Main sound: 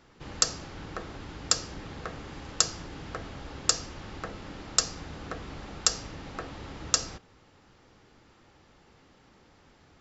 valve